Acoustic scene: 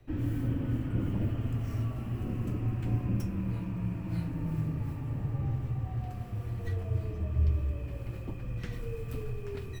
subway